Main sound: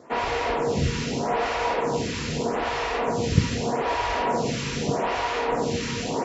fan